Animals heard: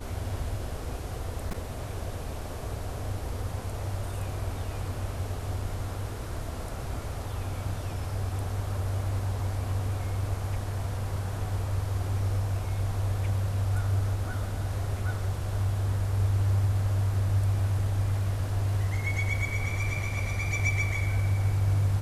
American Crow, Pileated Woodpecker